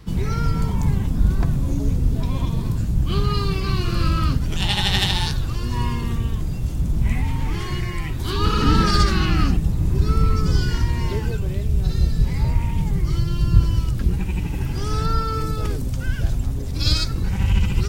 dec2016 goats Kenya Turkana Todonyang
recorded at Turkana Lake, Kenya, December 2016,
senheiser shotgun